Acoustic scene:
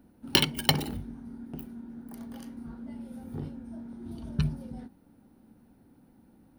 kitchen